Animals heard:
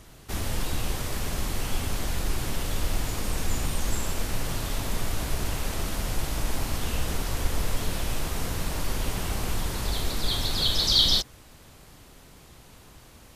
Blackburnian Warbler, Ovenbird, Red-eyed Vireo